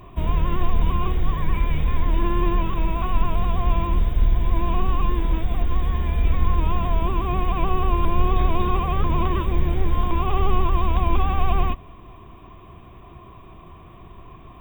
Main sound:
mosquito